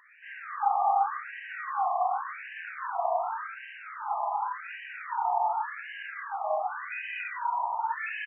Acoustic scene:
subway station